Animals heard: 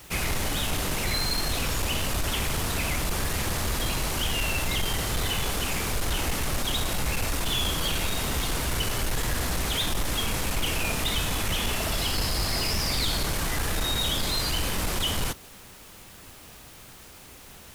Black-headed Grosbeak, Hermit Thrush, Orange-crowned Warbler